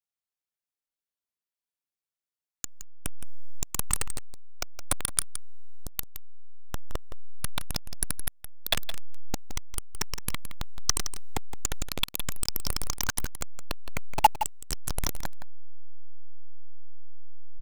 A granular effect applied on a drum sample. It now sounds like water.
water, granular